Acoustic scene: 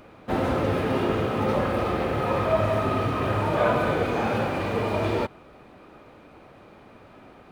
subway station